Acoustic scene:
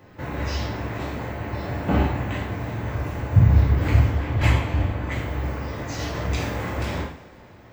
residential area